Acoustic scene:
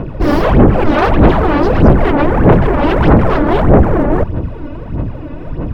car